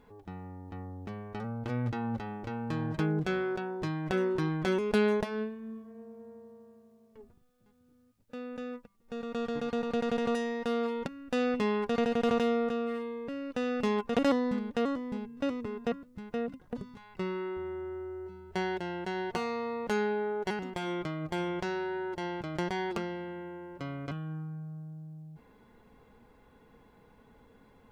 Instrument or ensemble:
acoustic guitar